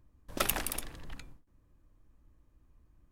A bike falling on the ground, recorded with a Zoom H2.